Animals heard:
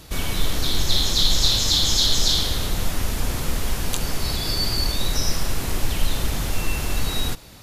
Black-throated Green Warbler, Blue-headed Vireo, Hermit Thrush, Ovenbird